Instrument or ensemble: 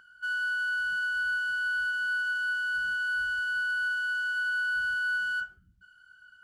renaissance organ